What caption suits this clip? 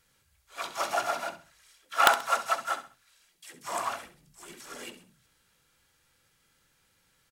awesome evil laugh
evil, nakina, awesome, laugh, demon